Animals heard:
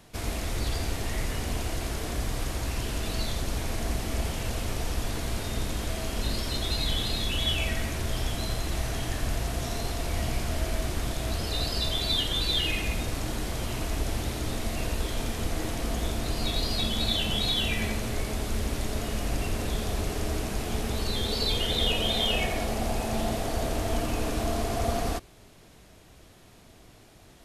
Veery